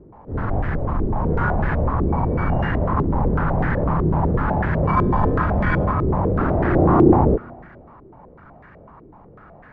Moored Boat Metal Grinding, Groaning & Creaking
Recording of an dilapidated boat on an old mooring in the Thames, London, UK.
boat, creak, groan, iron, metal, metallic, mooring, river, scrape, steel, thames